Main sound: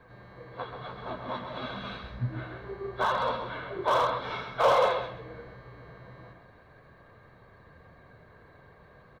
sniff